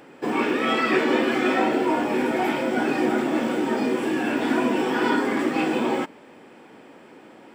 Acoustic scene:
park